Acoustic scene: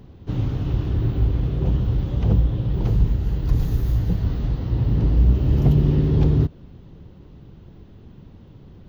car